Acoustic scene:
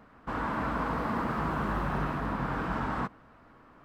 street